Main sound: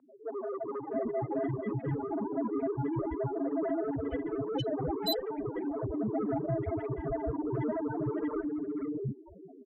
fan